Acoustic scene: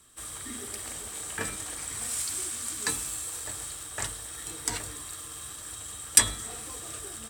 kitchen